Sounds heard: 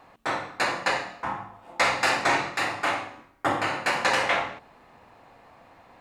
hammer, tools